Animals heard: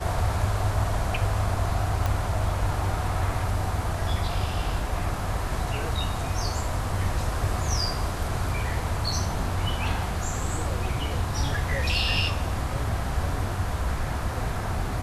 Gray Catbird, Red-winged Blackbird